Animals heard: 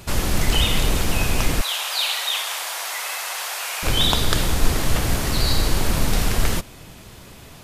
American Robin, Blue-headed Vireo